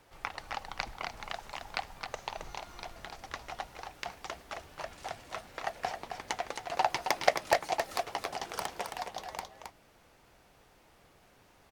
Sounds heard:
livestock and farm animals and working animals, animal